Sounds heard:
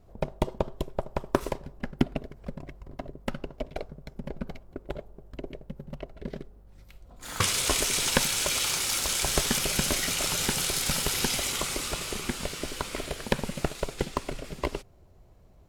keyboard typing, running water